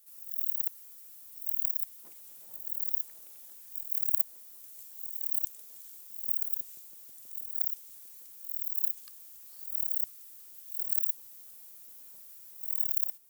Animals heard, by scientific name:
Baetica ustulata